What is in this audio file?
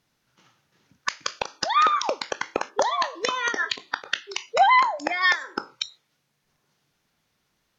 You know that awkward moment when only your Mum is clapping, I believe this perfectly captures it. Me and a friend got together and clapped and cheered into a microphone. When we listened to it back I realized how empty it sounded... And then it hit me! This is the perfect mum clap!
applause, clap, adults, cheer